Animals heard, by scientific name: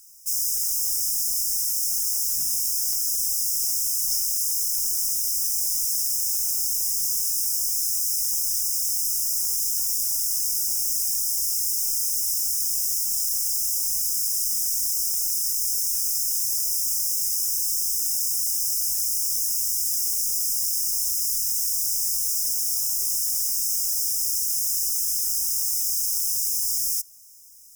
Rhacocleis lithoscirtetes